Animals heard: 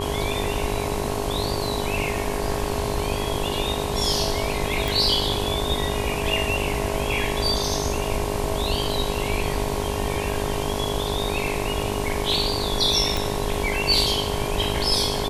Eastern Wood-Pewee, Gray Catbird, Great Crested Flycatcher, Veery